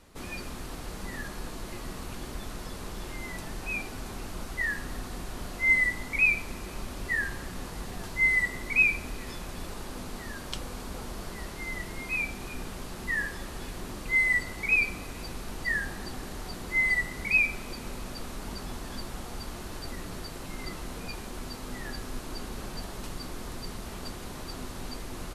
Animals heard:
Yellow-backed Oriole